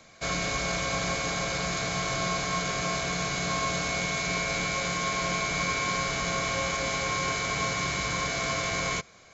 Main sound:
pump